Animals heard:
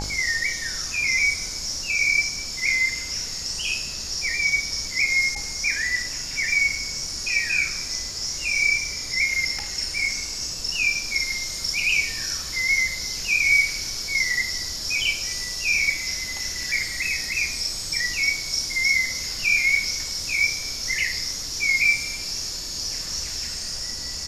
Black-faced Antthrush, Buff-breasted Wren, Buff-throated Woodcreeper, Elegant Woodcreeper, Hauxwell's Thrush, unidentified bird